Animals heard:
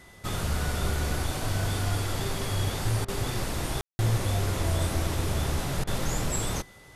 Chestnut-capped Brushfinch